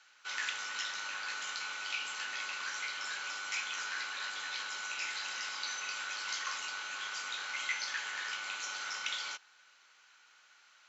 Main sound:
pump